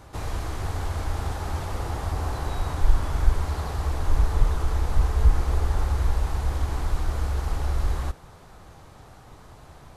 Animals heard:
Black-capped Chickadee